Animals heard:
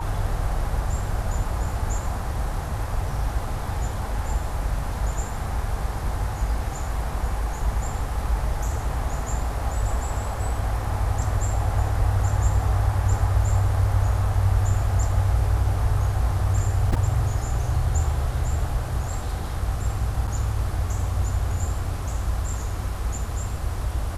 Black-capped Chickadee, Northern Cardinal